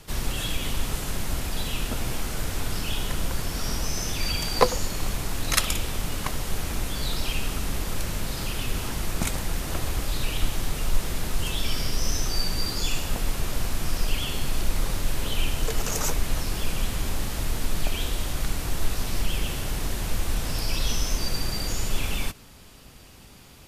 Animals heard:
Black-throated Green Warbler, Red-eyed Vireo